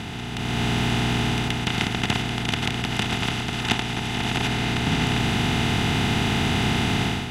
cassette open
Unwrapping a shrink wrapped cassette.
packaging, cellophane, unwrapping, plastic, crinkle, cassette